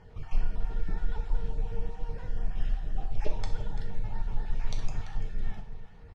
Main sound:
mosquito